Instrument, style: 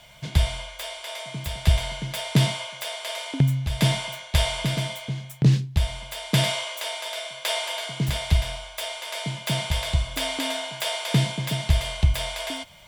drum kit, jazz